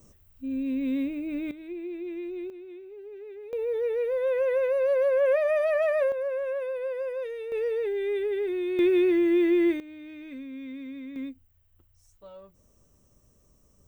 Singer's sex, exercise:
female, scales